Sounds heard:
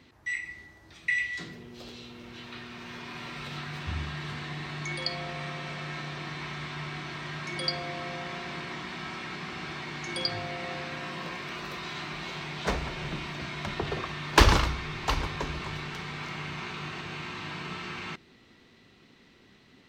microwave, phone ringing, window open close